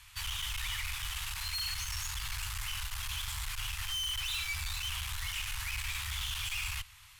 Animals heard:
American Robin, Hermit Thrush, Hermit Warbler